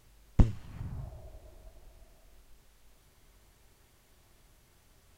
Soft explosion puff
Very soft impact
impact, soft